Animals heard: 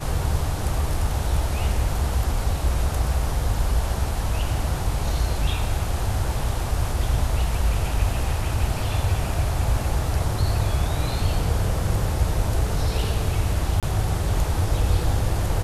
Eastern Wood-Pewee, Great Crested Flycatcher, Red-eyed Vireo